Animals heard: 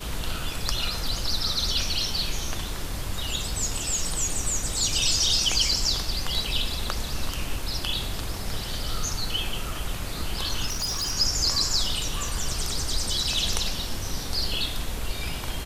American Crow, Black-and-white Warbler, Chestnut-sided Warbler, Hermit Thrush, Mourning Warbler, Red-eyed Vireo, Tennessee Warbler, Yellow-rumped Warbler